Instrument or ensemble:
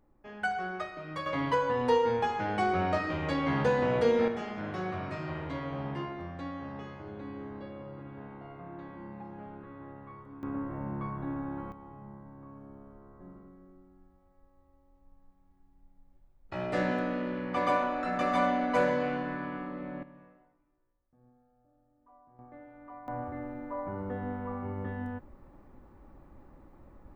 solo piano